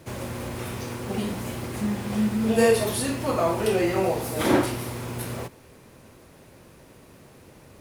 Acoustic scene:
crowded indoor